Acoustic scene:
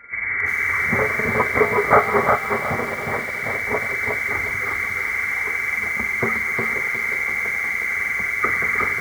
kitchen